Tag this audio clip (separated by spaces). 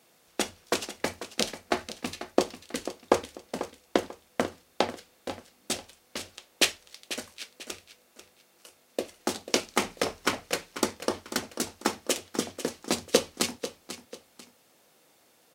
feet foley foot footstep footsteps outside run running shoe shoes shuffle step steps street walk walking